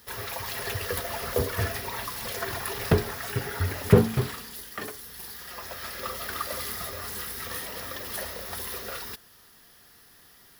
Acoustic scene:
kitchen